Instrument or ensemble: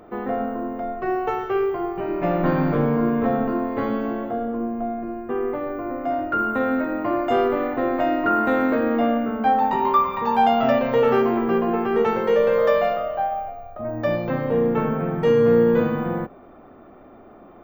solo piano